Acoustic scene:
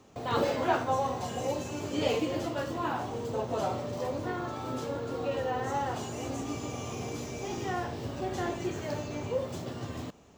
restaurant